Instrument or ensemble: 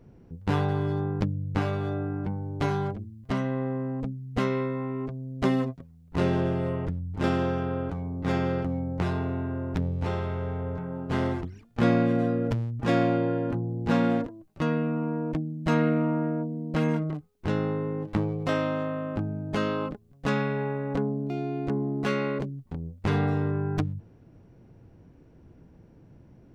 acoustic guitar